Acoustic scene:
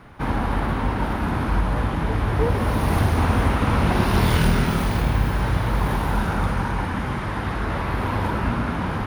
street